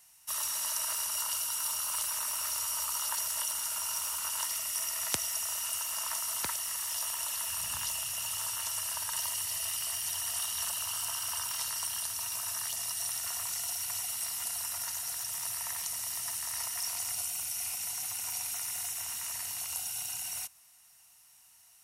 aspirin tablet dissolves in water
the sound of an aspirin tablet dissolving in water
aspirin, water, dissolves, tablet